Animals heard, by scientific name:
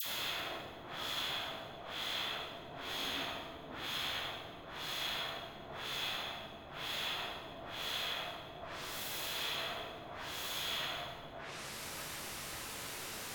Platycleis intermedia